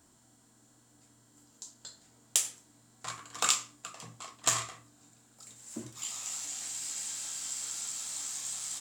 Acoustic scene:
restroom